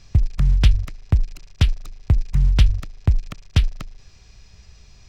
Addon loop 1-123 bpm
bpm, loop